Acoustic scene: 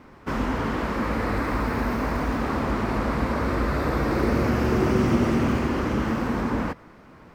street